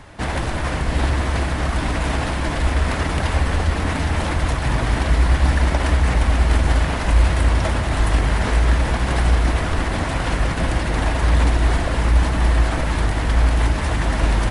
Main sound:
truck